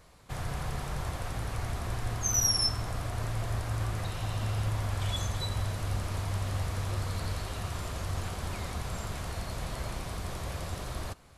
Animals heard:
Common Grackle, Red-winged Blackbird